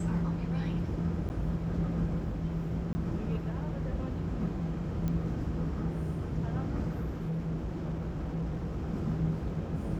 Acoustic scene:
subway